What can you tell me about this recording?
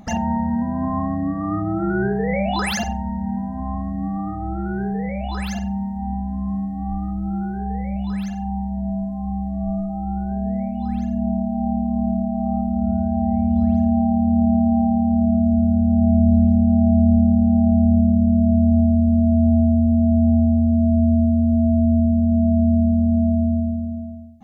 Dying Pad Evolved
Using 4ms SMR.